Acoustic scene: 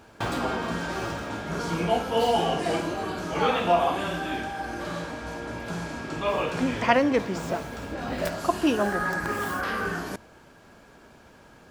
cafe